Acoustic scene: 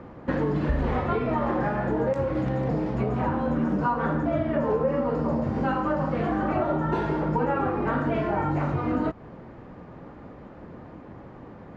cafe